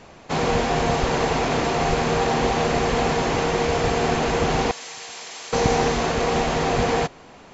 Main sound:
fan